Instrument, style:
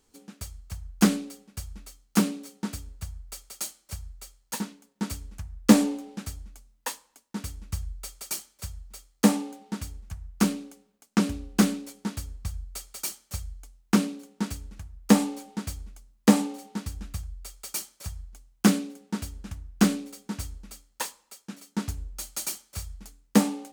drum kit, neworleans